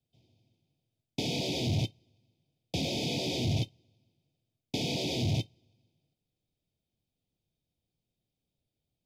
135 Grunge low gut 03
bit, blazin, crushed, distort, gritar, guitar, synth, variety